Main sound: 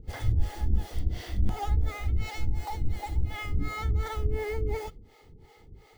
mosquito